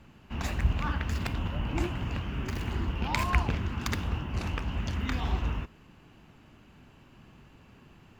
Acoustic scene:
park